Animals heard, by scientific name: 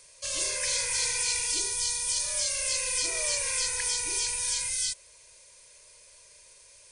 Leptodactylus labyrinthicus, Leptodactylus podicipinus, Physalaemus albonotatus